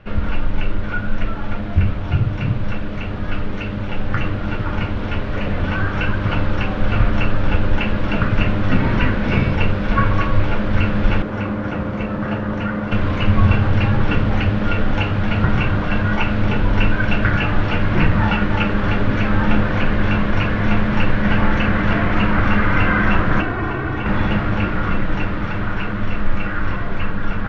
indoors ambient room tone clock ticking distant TV
distant, tv, indoors, tone, ticking, clock, ambient, room